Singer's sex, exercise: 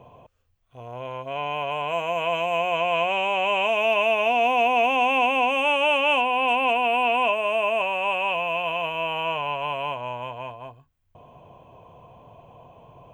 male, scales